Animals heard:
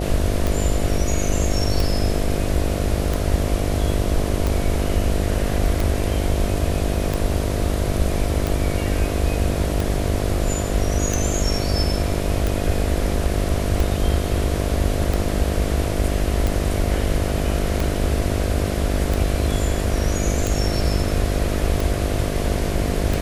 Brown Creeper, Wood Thrush